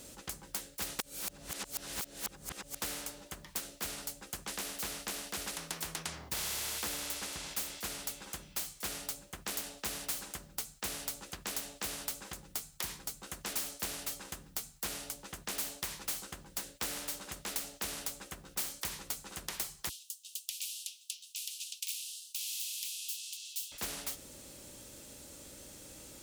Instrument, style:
drum kit, dance